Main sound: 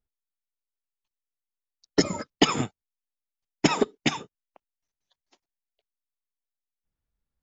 cough